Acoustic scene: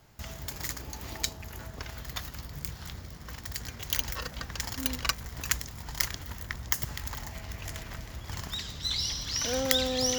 park